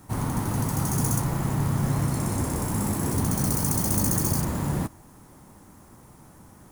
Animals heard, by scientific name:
Chorthippus biguttulus